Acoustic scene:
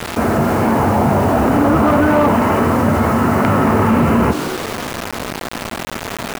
street